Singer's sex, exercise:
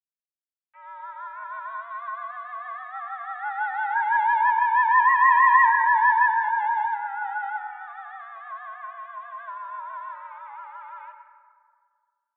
female, scales